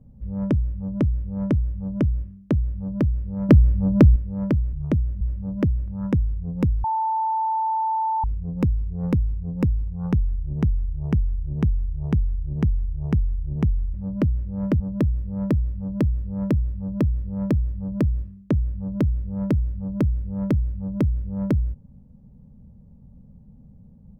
Kick and Bass Techno 1
Kick and Bass Techno loop
dance, electronic, kick, techno